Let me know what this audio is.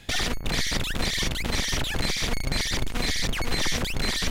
Punishments In Installments - Small Self-Scourgings -626
I had a goal for this pack. I wanted to be able to provide raw resources for anyone who may be interested in either making noise or incorporating noisier elements into music or sound design. A secondary goal was to provide shorter samples for use. My goal was to keep much of this under 30 seconds and I’ve stuck well to that in this pack.
For me noise is liberating. It can be anything. I hope you find a use for this and I hope you may dip your toes into the waters of dissonance, noise, and experimentalism.
-Hew